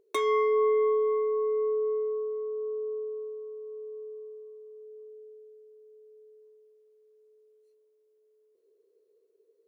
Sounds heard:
chink and clink, glass